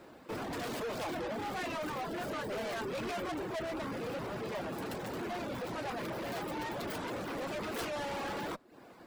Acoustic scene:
crowded indoor